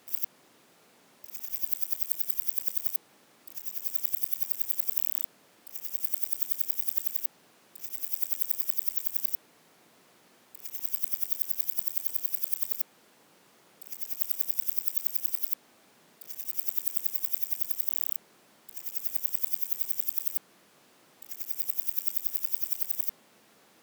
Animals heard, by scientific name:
Parnassiana coracis